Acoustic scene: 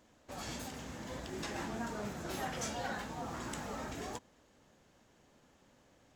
restaurant